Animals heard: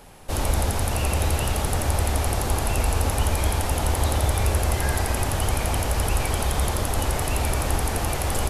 American Robin, Wood Thrush